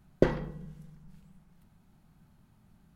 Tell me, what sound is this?
Muffled metal hit
Recorded with a Sony PCM-D50.
Hitting a metal object.
dampened, percussive, muffled, hitting, hit, metal